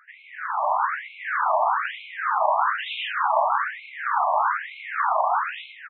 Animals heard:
Black-throated Blue Warbler, Ovenbird, Red-eyed Vireo